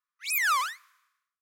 Moon Fauna - 136
Some synthetic animal vocalizations for you. Hop on your pitch bend wheel and make them even stranger. Distort them and freak out your neighbors.
alien, sfx, sci-fi, fauna, animal, synthetic, sound-effect, vocalization, creature